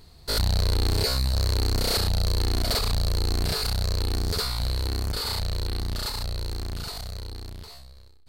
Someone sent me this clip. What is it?
This sample was generated in SFXR, then edited in Audition. I slowed the original track x8 and faded the last 3 seconds.